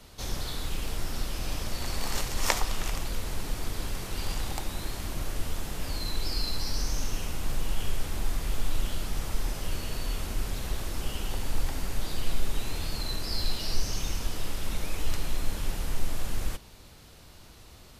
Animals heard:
Black-throated Blue Warbler, Black-throated Green Warbler, Eastern Wood pewee, Ovenbird